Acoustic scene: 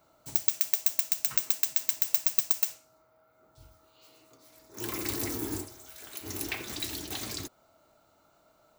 kitchen